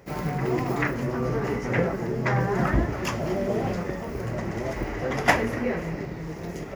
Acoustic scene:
crowded indoor